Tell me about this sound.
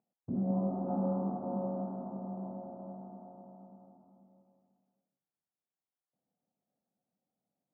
Magyar gong
Based on my basic BOSS gong. Cloned and EQed in many parallel channels with small alterations (regional deletions and changes in volume).
The file is phased by doubling a 12 ms region at the middle of the attack only of the left channel; that way the right channel has more punch with a briefer attack.
Here is the original soundfile which has higher frequencies, especially a little bit after the attack.
anti-Buddhism, anti-Shinto, atheism, crash, drum, filmscore, foley, gamescore, gong, gong-sound, gowlermusic, hit, Hungarian, Hungary, impact, impersonhood, industrial, Leonard-Susskind, magyar, metal, metallic, percussion, percussive, single-impact, synth